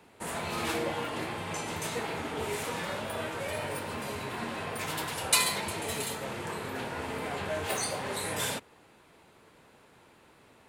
Casino Ambiance
A short little bit of ambiance I recorded with my Tascam DR-40 while on a cruise ship. Enjoy:)